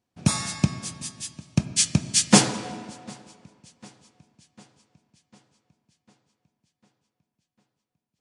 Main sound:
drums